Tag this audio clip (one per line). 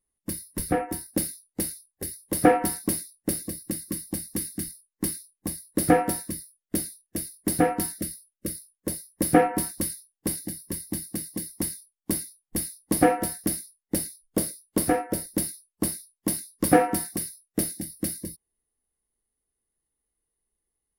loop
india
indian
African
djembe
hand
drum
handdrum
Africa
traditional
tabla